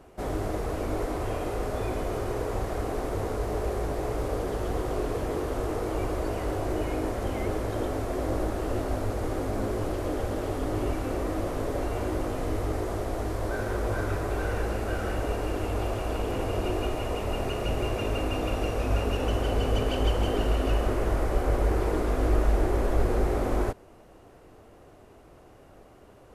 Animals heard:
American Crow, American Robin, Northern Flicker